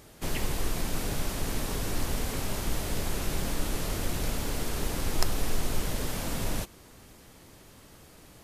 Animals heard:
Hermit Thrush